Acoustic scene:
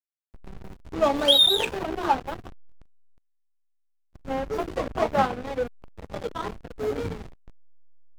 crowded indoor